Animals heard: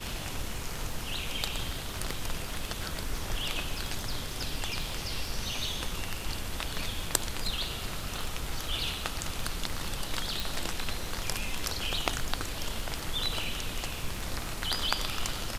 Black-throated Blue Warbler, Ovenbird, Red-eyed Vireo